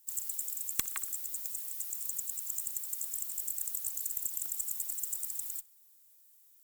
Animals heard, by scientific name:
Decticus albifrons